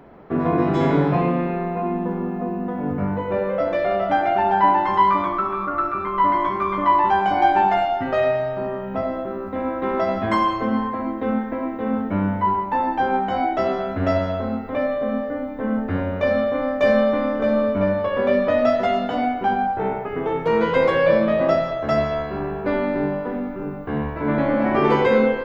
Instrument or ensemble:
solo piano